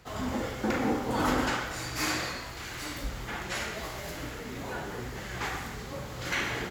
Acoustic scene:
restaurant